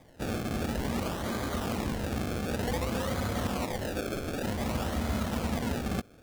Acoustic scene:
subway station